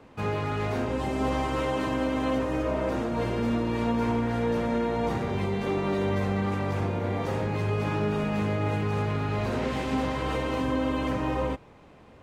Emotional Uplifting Soundtrack - For Her
hans, violin, dramatic, zimmer, cinematic, sad, bass, orchestra, inception, movie, uplifting, emotional, soundtrack, romantic, film, strings, outro, orchestral, score